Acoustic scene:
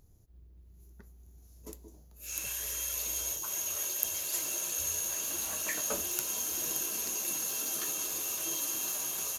restroom